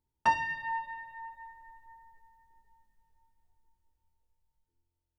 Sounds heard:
piano, keyboard (musical), musical instrument, music